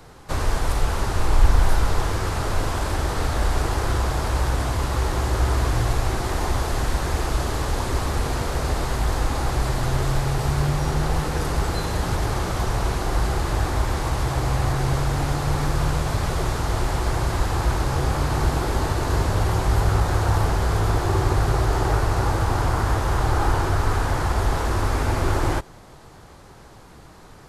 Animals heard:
Song Sparrow